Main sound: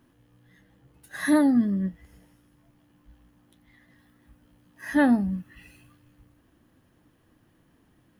sigh